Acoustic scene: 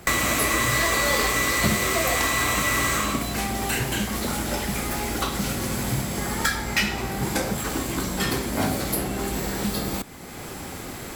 cafe